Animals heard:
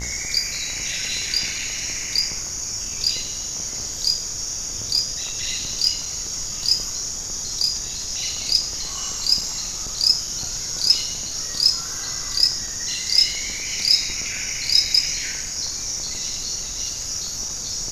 Black-faced Antthrush, Buff-breasted Wren, Cobalt-winged Parakeet, Mealy Parrot, Plumbeous Antbird